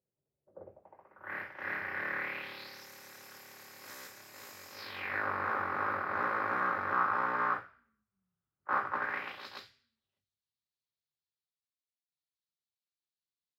iPhone 12 recording (stereo sound extracted from video) of somebody using a drill on the other side of a not very thick wall.